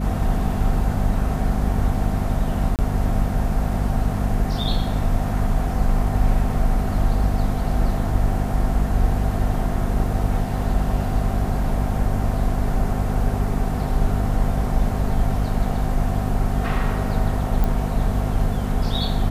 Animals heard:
American Goldfinch, Blue-headed Vireo, Common Yellowthroat